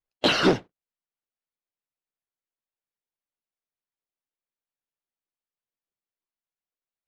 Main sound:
cough